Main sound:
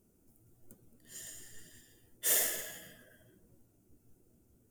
sigh